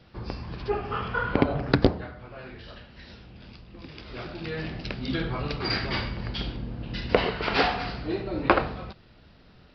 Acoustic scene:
restaurant